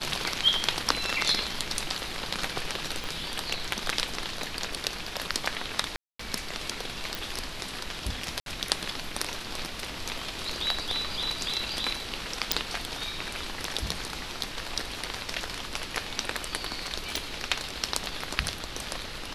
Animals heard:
Hawaii Akepa, Iiwi